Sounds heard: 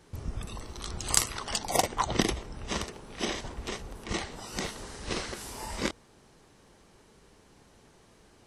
chewing and mastication